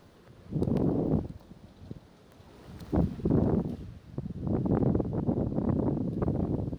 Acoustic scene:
residential area